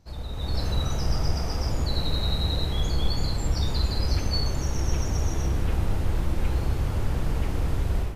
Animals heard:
Eastern Wood pewee, Winter Wren